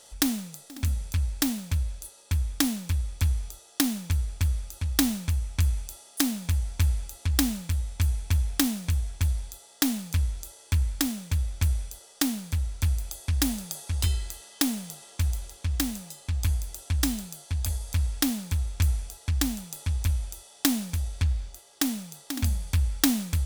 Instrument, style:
drum kit, rock